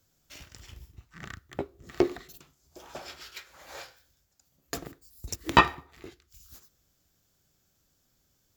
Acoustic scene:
restroom